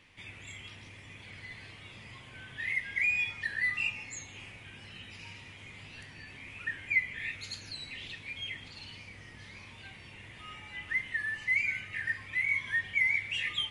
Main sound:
bird chirp